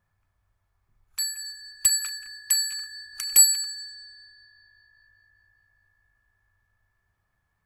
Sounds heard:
bell